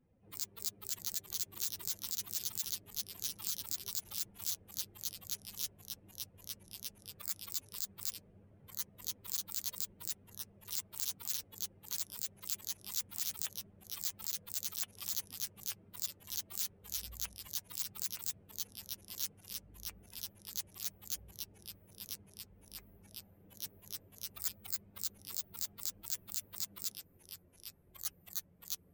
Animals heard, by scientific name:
Tessellana lagrecai